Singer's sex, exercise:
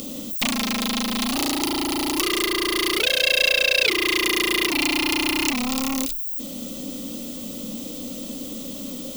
female, arpeggios